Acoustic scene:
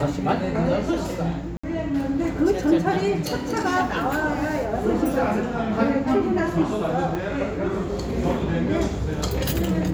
restaurant